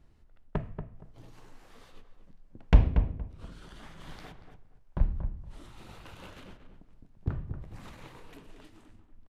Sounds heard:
walk and footsteps